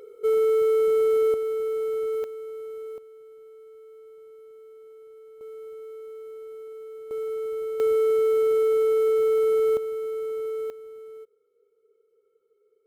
Doepfer A-110-1 VCO Triangle - A4
Sample of the Doepfer A-110-1 triangle output.
Captured using a RME Babyface and Cubase.
electronic, triangle-wave, wave, analog, Eurorack, modular, synthesizer, A-100, multi-sample, VCO, triangular, triangle, raw, oscillator, analogue, waveform, A-110-1, basic-waveform, sample